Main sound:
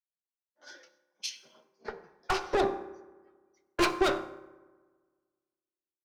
cough